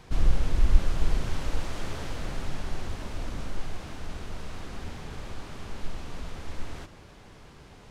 Þingvellir waterfall mellow 1
sound of waterfall in Þingvellir, iceland
iceland, ingvellir, waterfall